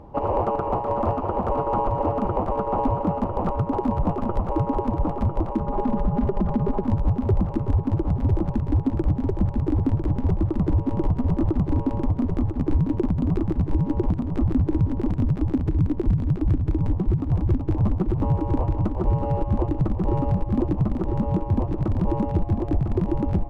cricket like sound/atmo made with my reaktor ensemble "RmCricket"
ambient, synthetic